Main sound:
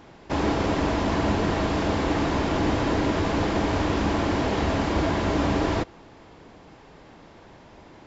fan